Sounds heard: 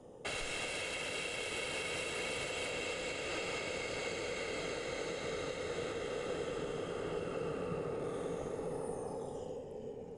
water tap and faucet, domestic sounds and home sounds